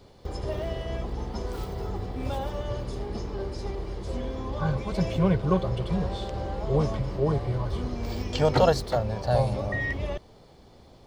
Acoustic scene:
car